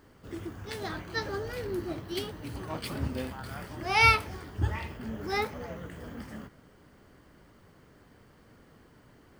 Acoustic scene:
park